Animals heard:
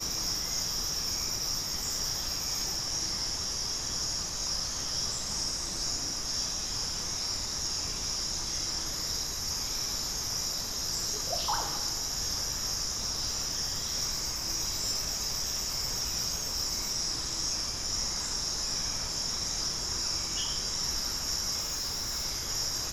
Hauxwell's Thrush, Russet-backed Oropendola, unidentified bird